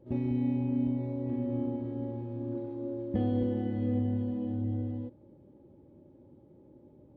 Indie Punk Instrumental
Generic Indie band instrumental with very long guitar intro